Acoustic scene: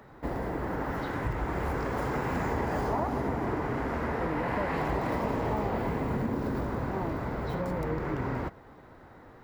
residential area